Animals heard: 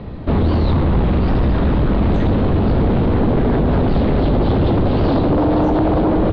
Great Kiskadee